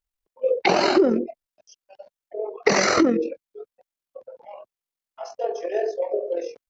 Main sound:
cough